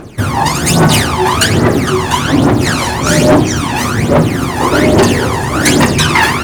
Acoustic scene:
restaurant